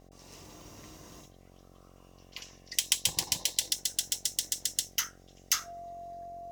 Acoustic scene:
kitchen